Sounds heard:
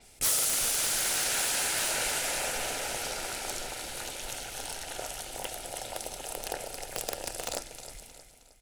boiling, liquid